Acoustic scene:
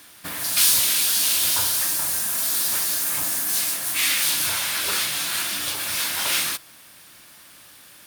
restroom